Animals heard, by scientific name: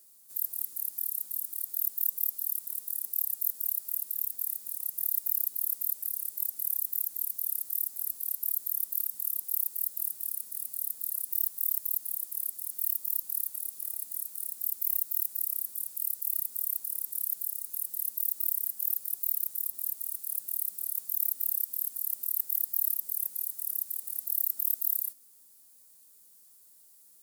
Decticus verrucivorus